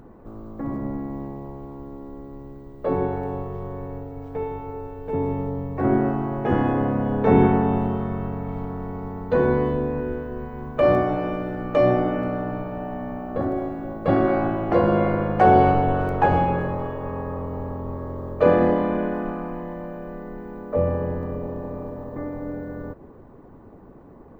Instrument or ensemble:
solo piano